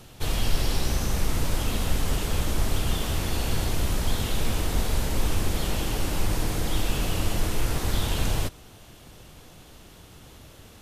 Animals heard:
Black-throated Blue Warbler, Red-eyed Vireo